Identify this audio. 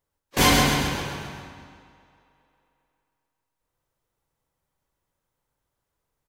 Shock Stab 10
A loud orchestral stab for a horror reveal.
I'd love to see it!